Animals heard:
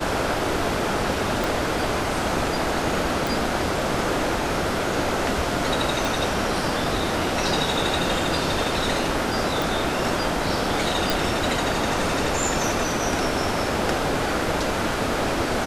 Hoffmann's Woodpecker, Rufous-tailed Hummingbird